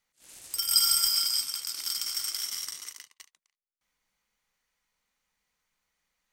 Bag of marbles poured into a small Pyrex bowl. Glassy, granular sound. Close miked with Rode NT-5s in X-Y configuration. Trimmed, DC removed, and normalized to -6 dB.